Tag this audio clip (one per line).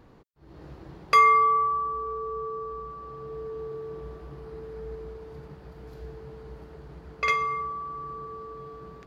bell
Gong